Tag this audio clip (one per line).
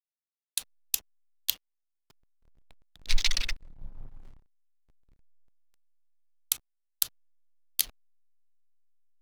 ghibli
apricot
japanese
spirit
nuts
youkai
kodama
kami